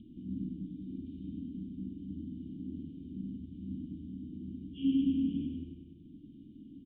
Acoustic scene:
elevator